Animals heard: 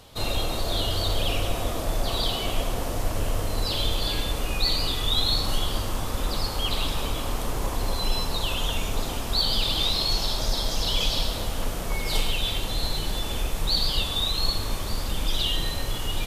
Black-capped Chickadee, Blue-headed Vireo, Eastern Wood pewee, Hermit Thrush, Ovenbird